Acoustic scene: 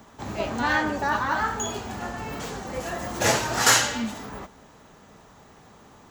crowded indoor